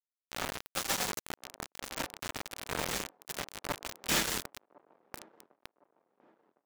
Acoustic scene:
restaurant